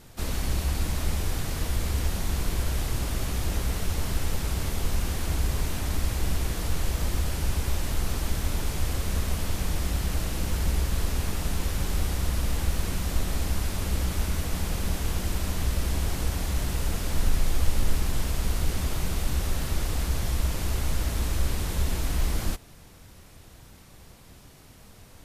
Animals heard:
Dark-eyed Junco